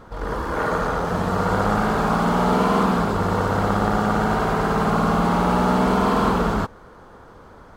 BMW 640D Gran Coupe engine reverse mono
This ambient sound effect was recorded with high quality sound equipment and comes from a sound library called BMW F12 640D Gran Coupe which is pack of 119 high quality audio files with a total length of 179 minutes. In this library you'll find various engine sounds recorded onboard and from exterior perspectives, along with foley and other sound effects.